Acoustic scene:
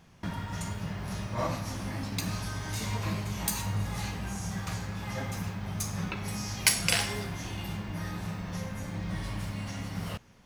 restaurant